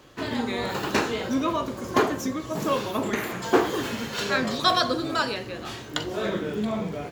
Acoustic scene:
restaurant